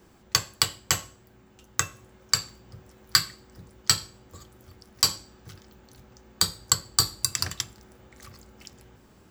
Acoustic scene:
kitchen